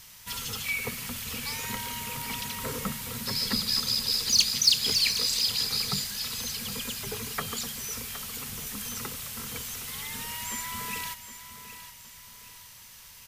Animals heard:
Cardinal Woodpecker, Rüppell's Starling